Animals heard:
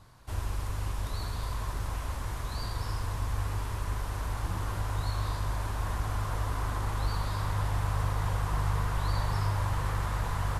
Eastern Phoebe